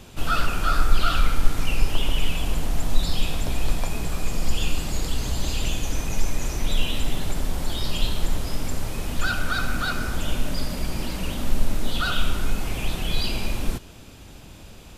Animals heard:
American Crow, Black-and-white Warbler, Pine Warbler, Red-eyed Vireo, Tufted Titmouse